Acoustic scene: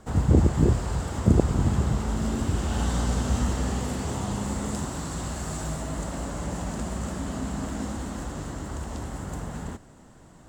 street